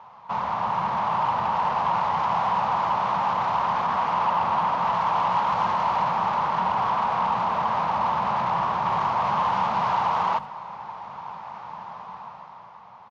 on the cliff top
The waves of the northsea recorded from a cliff top in Cove / Scotland on a pretty windy day. No seagulls. Sony PCM D-50 recorder.
cliff, field-recording, scotland, sea, waves